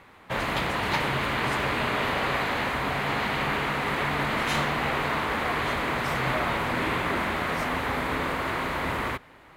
Townhall Tower Hannover
The magnificent New Town Hall was built at the beginning of the 20th
century. From the top one has a brilliant view. To record the town from
above would be brilliant on a day without wind. This is only a short
track. I used my Soundman OKMs and Sharp Minidisk MD-DR 470H.